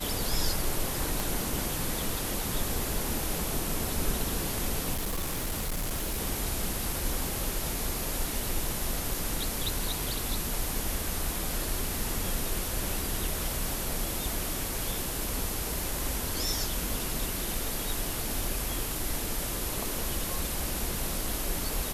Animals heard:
Hawaii Amakihi, House Finch